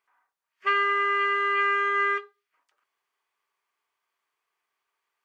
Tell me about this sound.
Part of the Good-sounds dataset of monophonic instrumental sounds.
instrument::sax_baritone
note::A
octave::2
midi note::33
good-sounds-id::5524
Intentionally played as an example of bad-richness